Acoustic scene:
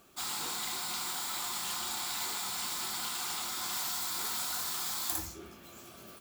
restroom